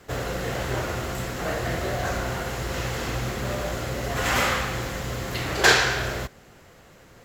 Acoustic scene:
restaurant